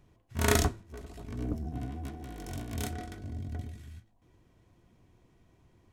Wood Plank Scraping Close-Mic Long
Scraping a plank. Recorded in Stereo (XY) with Rode NT4 in Zoom H4.
wood, scratch, rubbed, grind, file, rubbing, shuffled, wooden, grinding, scrape, block, squeaky, scraping, plank, squeaking, shuffling, scratching, filing